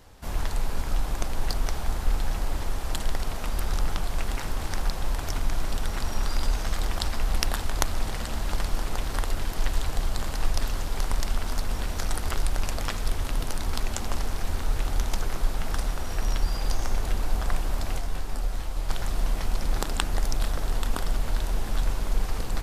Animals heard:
Black-throated Green Warbler